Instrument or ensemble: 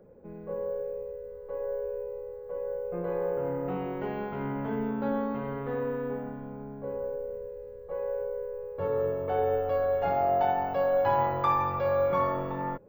solo piano